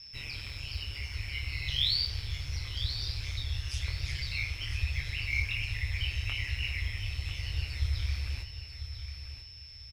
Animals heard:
Apapane, Iiwi, Red-billed Leiothrix